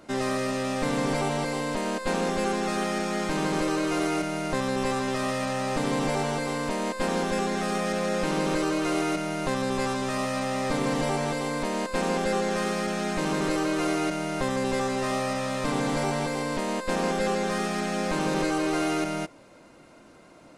Gras und Brennnesseln
Gras, Florida, Brennesseln